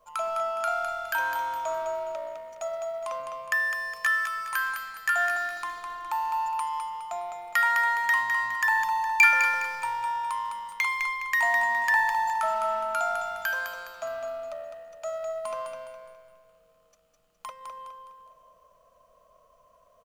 Pozytywka F.Chopin nokturn recorded by mxl 440
Fryderyk Chopin Tristesse piano jewellery box recorded by MXL 440